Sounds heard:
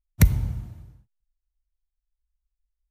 thump and thud